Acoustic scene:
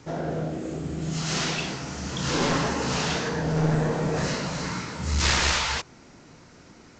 elevator